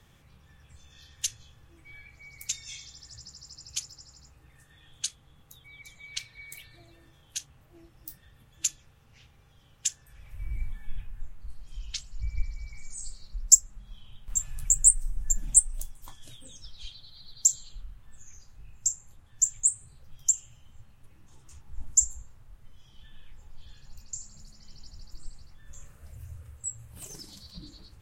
Mid Atlantic US Spring Birds
Variety of East Coast US birds recorded in Spring. Birds at various distances from the mic and a variety of species.
Birds, Birdsong, Environment, Morning, nature